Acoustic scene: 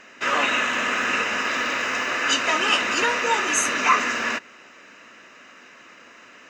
bus